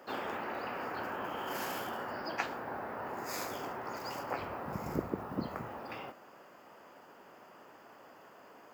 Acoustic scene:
street